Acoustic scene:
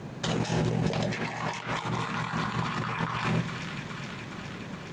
restroom